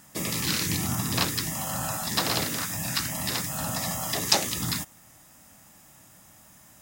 Recording computer harddisk with noises from computer fan. Microphone: Behringer ECM8000 -> Preamp: RME OctaMic -> RME QS
DeNoised with Izotope DeNoiser & Audacity
computer, harddisk, mechanical